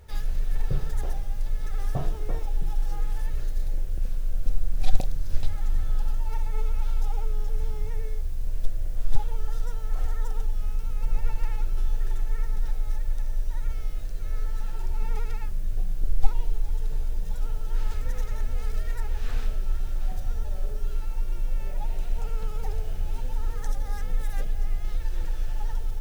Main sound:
mosquito